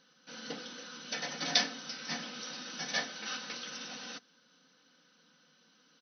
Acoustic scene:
kitchen